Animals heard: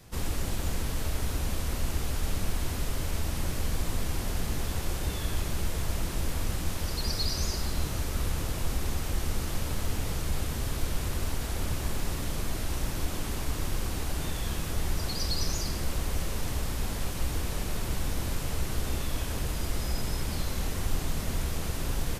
Black-throated Green Warbler, Blue Jay, Magnolia Warbler